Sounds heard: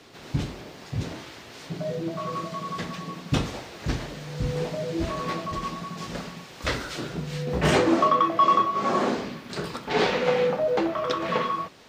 footsteps, phone ringing, wardrobe drawer open close